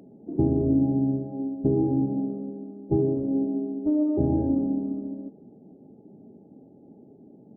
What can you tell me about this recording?
Piano (Resonance/Room)
A piano part completely played & synthesized by myself with the Poizone plugin. It got a large room, exciter and some stuff on it.
<95 Bpm